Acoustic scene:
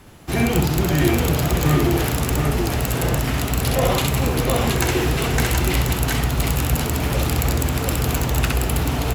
crowded indoor